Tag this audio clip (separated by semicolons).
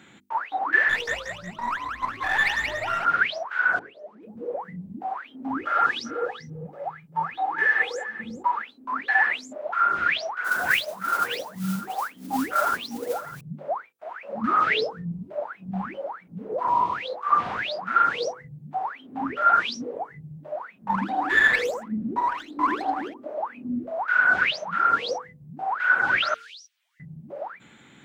modern; techno; synth; electronika; loop; music